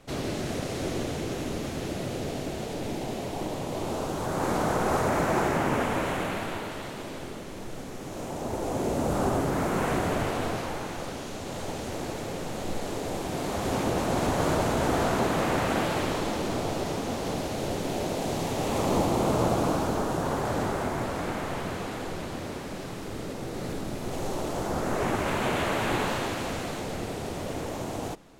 Waves, big. 3m distance
Big waves at 3m distance
Beach, Greece, Sea, Waves